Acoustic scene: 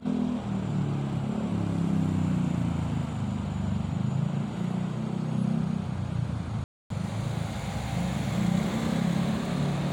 street